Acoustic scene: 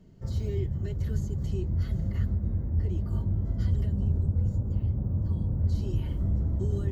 car